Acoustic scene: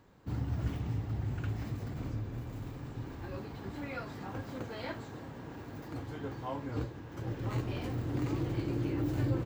bus